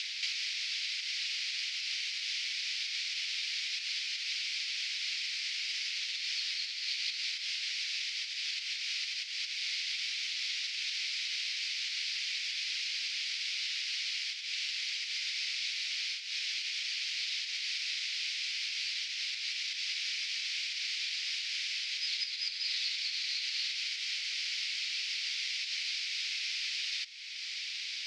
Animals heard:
Yellow-rumped Warbler